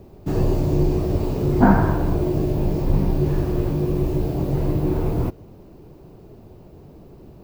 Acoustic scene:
elevator